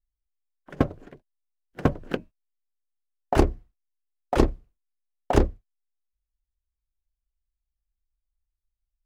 Vehicle Car Peugeot Bipper Door Open Close Mono
Opening (x3) and Closing (x3) Car Door - Peugeot Bipper.
Gear: Rode NTG4+.